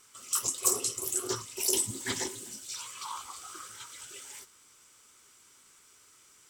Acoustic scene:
kitchen